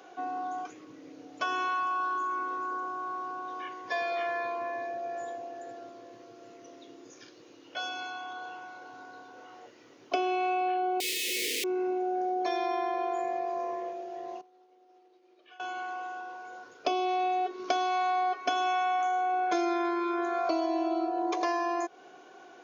So my neighbor was given a piano and when he was driving it home it flipped out of the truck and shattered on the road. He gathered up the pieces and unloaded them behind my house. The piano guts or harp leaned up against a tree and tempted me for days. I took my minidisc recorder out one day and strummed the strings. This is a raw unedited recording which I hope to use for a composition someday. Enjoy!